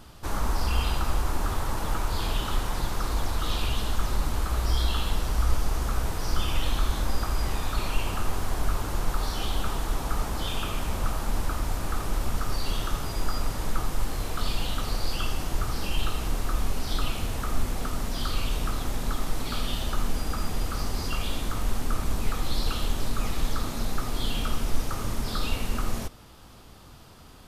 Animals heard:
Black-throated Blue Warbler, Black-throated Green Warbler, Eastern Chipmunk, Ovenbird, Red-eyed Vireo